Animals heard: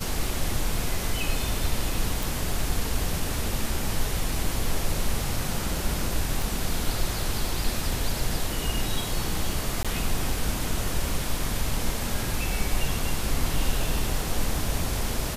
Common Yellowthroat, Hermit Thrush, Red-winged Blackbird